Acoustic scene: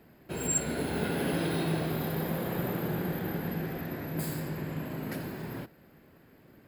street